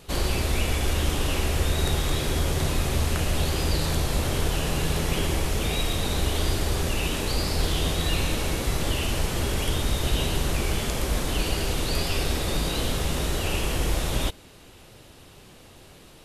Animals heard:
Eastern Wood-Pewee, unidentified bird